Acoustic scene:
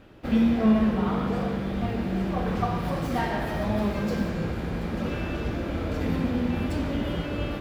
cafe